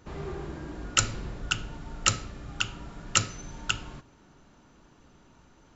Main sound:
valve